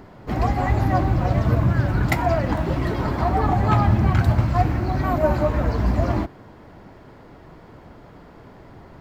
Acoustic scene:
park